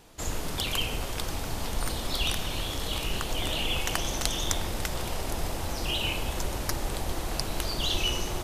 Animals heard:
Black-capped Chickadee, Red-eyed Vireo, Rose-breasted Grosbeak